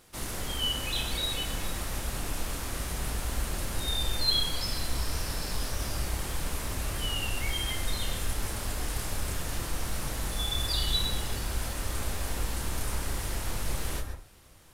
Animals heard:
Hermit Thrush